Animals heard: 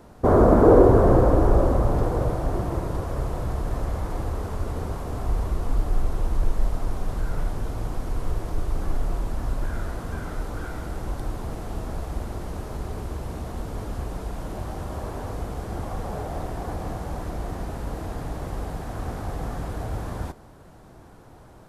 American Crow